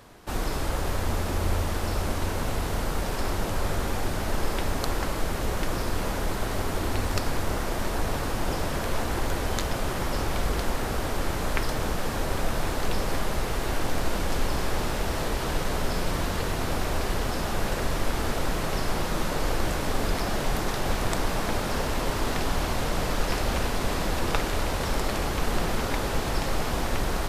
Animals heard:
Unknown